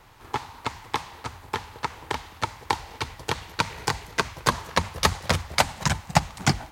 Hevonen ohi, kaviot / Horse passing by at a trot on asphalt, hooves clattering
Hevonen ravaa ohi asfaltilla, kavioiden kopsetta.
Paikka/Place: Suomi / Finland / Kitee, Sarvisaari
Aika/Date: 12.07.1982